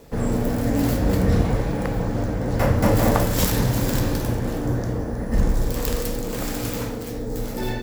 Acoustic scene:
elevator